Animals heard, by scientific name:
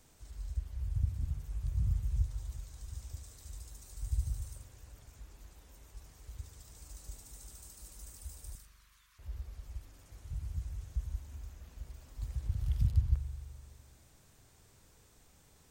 Chorthippus biguttulus